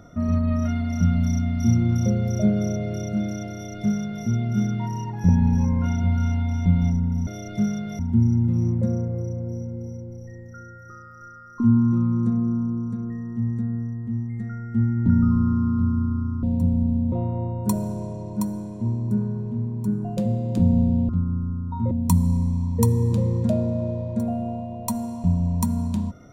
Ethno Ambience
Ethno Ambient Music Background
music, ethno, ambient, atmosphere